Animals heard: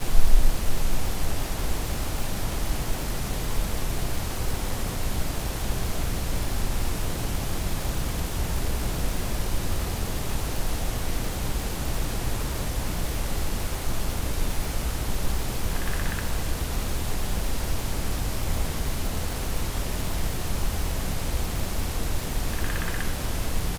Downy Woodpecker